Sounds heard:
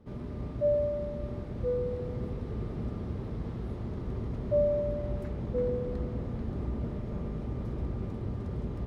fixed-wing aircraft and airplane, aircraft, vehicle